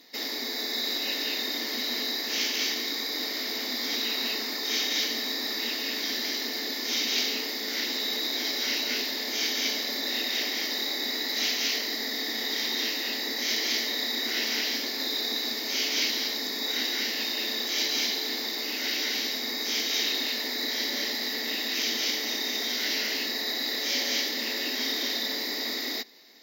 Nighttime ambiance recorded at 2 a.m. in my backyard.